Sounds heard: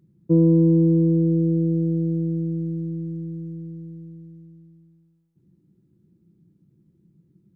bass guitar, guitar, plucked string instrument, musical instrument, music